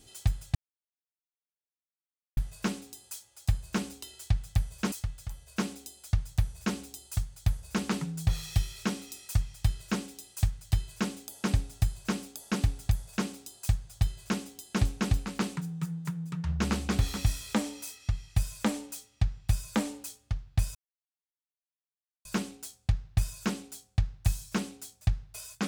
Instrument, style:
drum kit, jazz